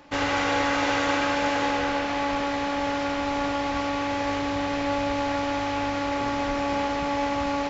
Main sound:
fan